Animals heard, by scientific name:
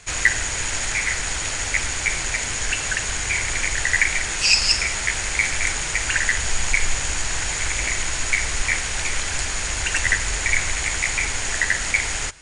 Dendropsophus minutus, Leptodactylus podicipinus, Pithecopus azureus